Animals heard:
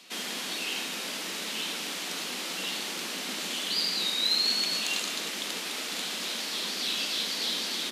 Eastern Wood pewee, Hermit Thrush, Ovenbird, Red-eyed Vireo